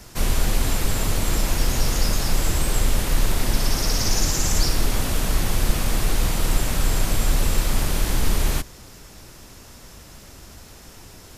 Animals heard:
Blackburnian Warbler, Golden-crowned Kinglet, Northern Parula